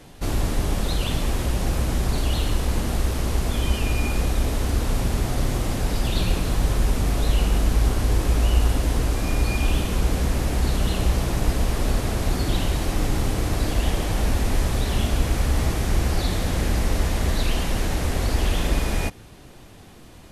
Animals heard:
Blue Jay, Red-eyed Vireo